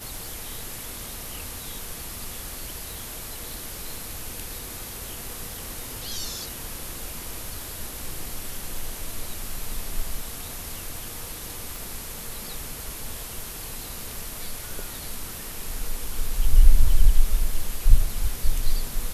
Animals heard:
Eurasian Skylark, Hawaii Amakihi, Warbling White-eye